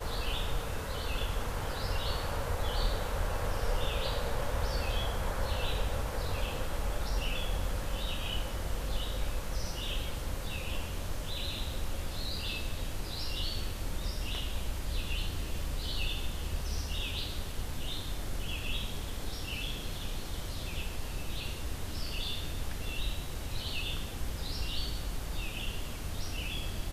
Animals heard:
Red-eyed Vireo